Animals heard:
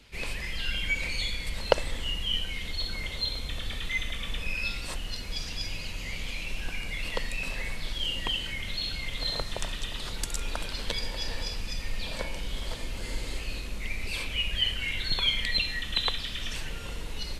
Apapane, Iiwi, Red-billed Leiothrix